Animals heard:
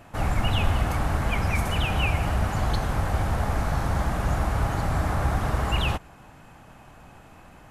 Baltimore Oriole, Common Grackle